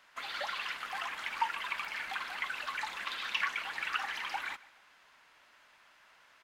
A stereo field-recording of a wooded mountain stream. Rode NT-4 > FEL battery pre-amp > Zoom H2 line in.
ambiance, ambience, birds, brook, field-recording, gurgle, mountain, mountain-stream, nant, nant-y-mynydd, stereo, stream, tarn, water, xy